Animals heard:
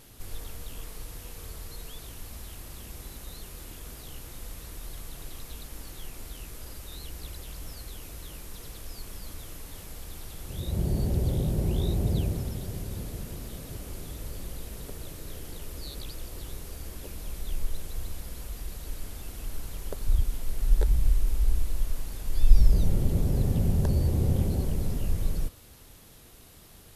Eurasian Skylark, Hawaii Amakihi